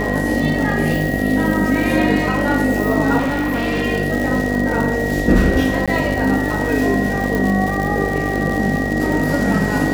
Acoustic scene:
cafe